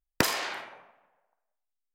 Single Distant Pistol Gunshot
A single pistol gunshot sound-effect artificially created with Audacity, made to sound like it's in the distance and available for use by anyone.
Distant, Firearm, Pistol